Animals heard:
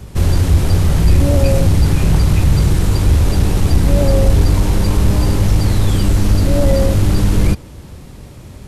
unidentified bird